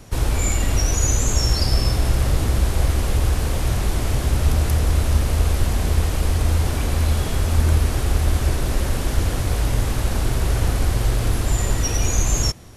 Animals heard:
Brown Creeper